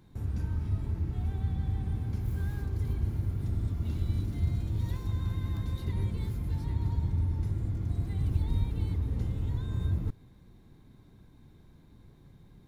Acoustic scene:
car